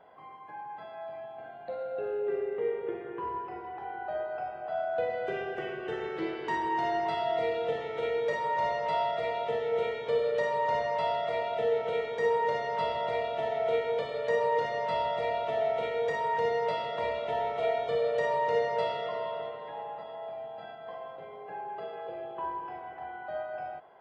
Weird Piano/Synth Snippet
synth, weird, piano, piece